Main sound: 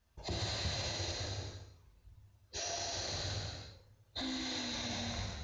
sigh